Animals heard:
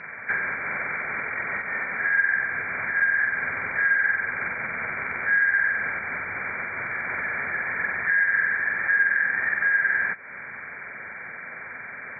Black-throated Green Warbler, Blue Jay, Ovenbird